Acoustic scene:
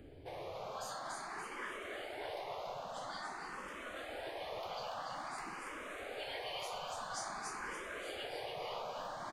subway